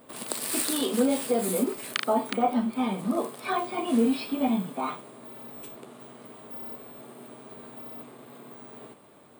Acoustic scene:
bus